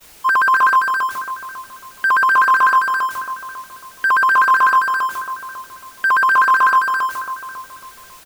Alarm Clock
Small little sound if someone needs to emulate clock/phone. :) Enjoy!
ringing, cellphone, phone, alarm-clock